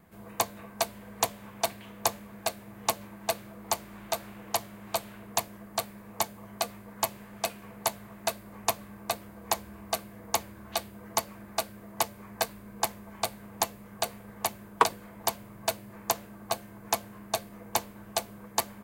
Käkikello, kello, tikitys / Cuckoo clock in a room, ticking
Käkikello, kello käy, tikittää huoneessa.
Paikka/Place: Suomi / Finland / Nummela
Aika/Date: 01.01.1992